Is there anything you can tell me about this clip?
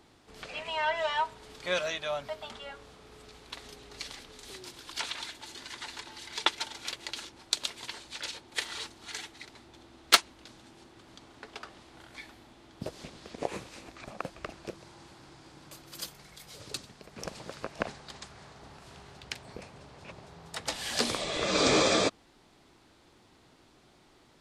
Some files were normalized and some have bass frequencies rolled off due to abnormal wind noise.
field-recording, pneumatic, stereo, tube